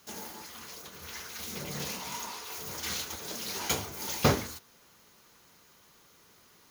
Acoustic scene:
kitchen